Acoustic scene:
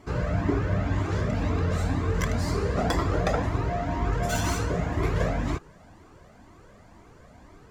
restaurant